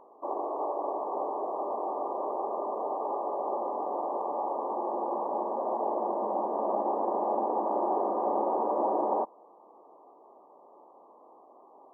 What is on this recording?
Sound made with the AlienSpaceWeaver vst
effects: reverb, delay, echo